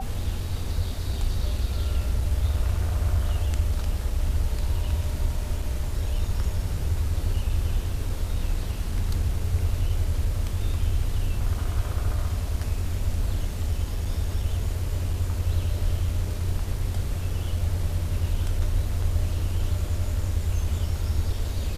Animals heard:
Black-and-white Warbler, Downy Woodpecker, Ovenbird, Red-eyed Vireo